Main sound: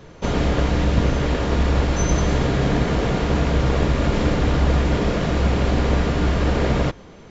fan